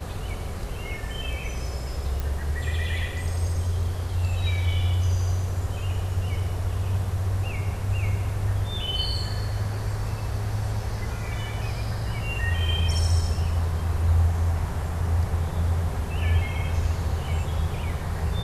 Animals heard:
American Robin, Wood Thrush